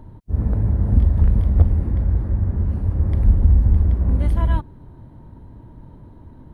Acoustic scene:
car